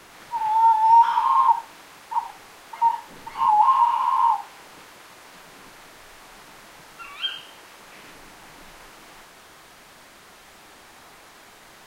Tawny Owls 4
A stereo field-recording of female Tawny Owls (Strix aluco) screeching, a male joins in briefly at 46s. Recorded on a breezy night, the male was to the right of the mics when I set up the equipment . Rode NT-4+Dead Kitten > FEL battery pre-amp > Zoom H2 line in.
bird, birds, field-recording, hoot, hooting, owl, owls, screech, stereo, strix-aluco, tawny-owl, xy